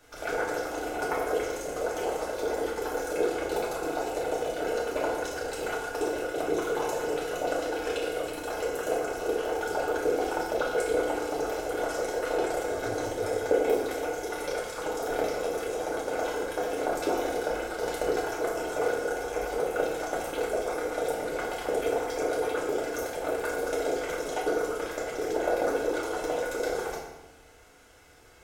noise of a small stream, recorded near San Martín de Castañeda (Zamora, NW Spain) using a pair of Primo EM172 capsules, FEL Microphone Amplifier BMA2, PCM-M10 recorder